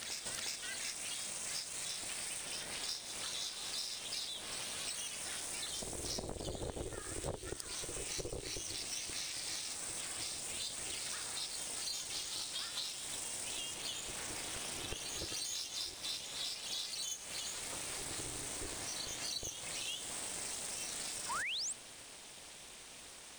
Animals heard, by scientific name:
Palapsalta circumdata